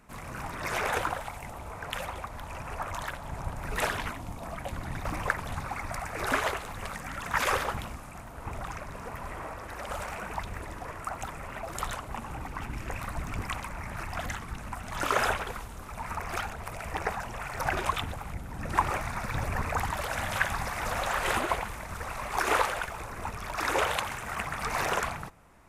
Lake water sound
A recording made at Pamvotis lake Ioannina Northwestern Greece.
Greece, waves, water, Pamvotida, nature, field-recording, Lake, Ioannina, Epirus, Pamvotis